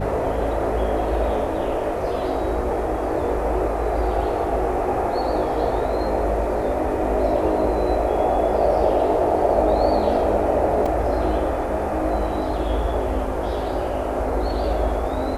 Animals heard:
Black-capped Chickadee, Eastern Wood-Pewee, Red-eyed Vireo, Scarlet Tanager